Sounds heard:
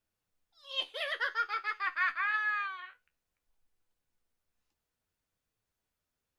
laughter, human voice